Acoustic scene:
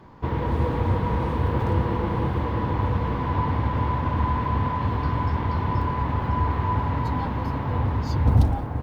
car